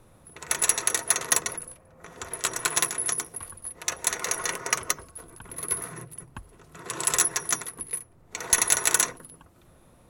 Scraping, jiggling and shaking a looped chain attached to the metal leg on a picnic table.
chain-link, chains, metal-chains, scrape